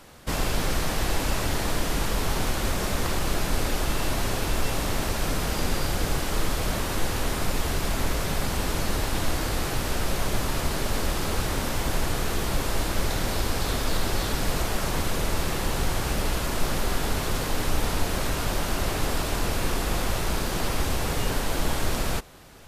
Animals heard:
Black-throated Green Warbler, Ovenbird